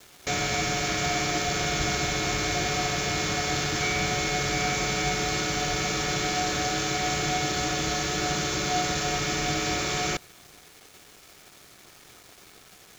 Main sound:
pump